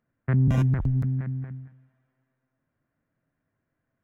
Robot eating screws. Playing around with filters.
sci-fi, experimental, eating, nomnom, robot, yummy